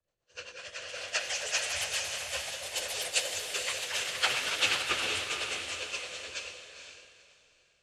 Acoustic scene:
restroom